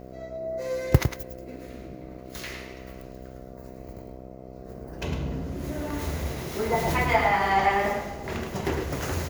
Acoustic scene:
elevator